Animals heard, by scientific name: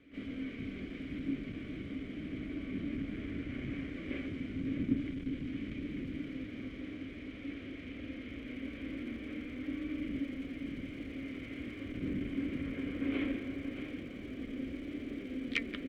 Conocephalus fuscus